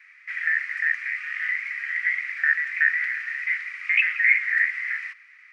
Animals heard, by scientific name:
Boana bischoffi, Scinax perereca, Sphaenorhynchus surdus